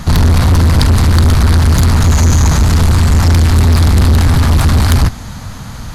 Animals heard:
Blue-winged Warbler